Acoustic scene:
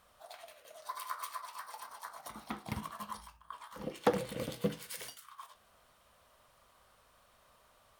restroom